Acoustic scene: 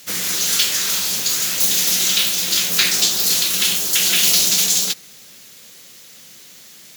restroom